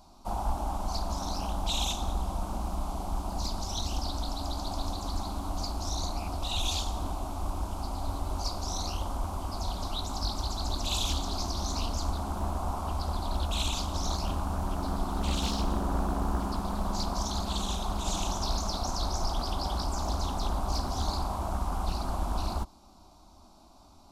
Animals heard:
American Goldfinch, Blue Jay